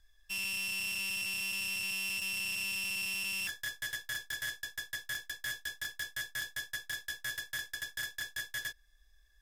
A simple glitch made increasing and manipulating the speed of a percussion timbre.